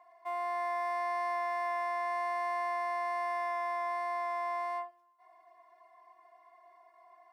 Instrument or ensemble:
bassoon